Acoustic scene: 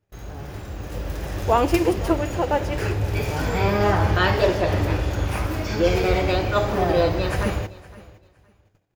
subway station